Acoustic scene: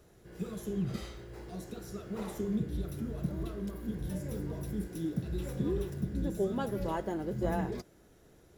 restaurant